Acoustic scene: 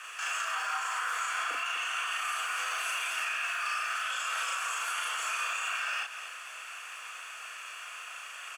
subway station